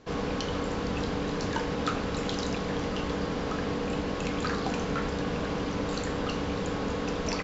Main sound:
pump